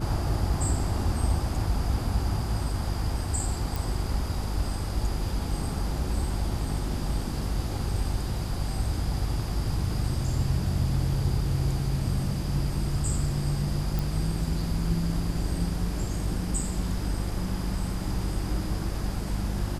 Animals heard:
unidentified bird